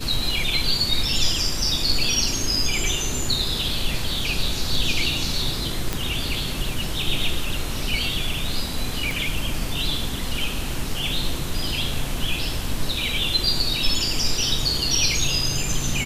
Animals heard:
Eastern Wood pewee, Ovenbird, Red-eyed Vireo, Winter Wren